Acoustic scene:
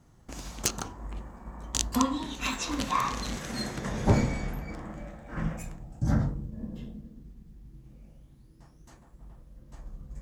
elevator